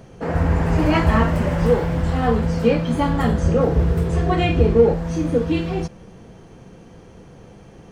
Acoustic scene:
bus